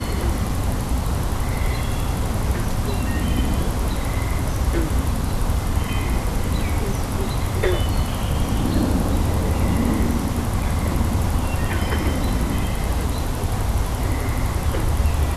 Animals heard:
Wood Thrush